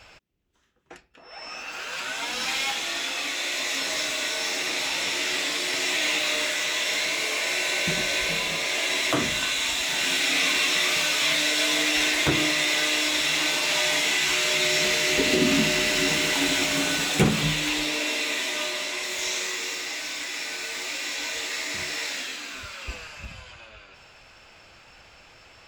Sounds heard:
toilet flushing, vacuum cleaner